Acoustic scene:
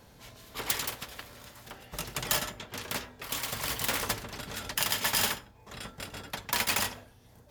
kitchen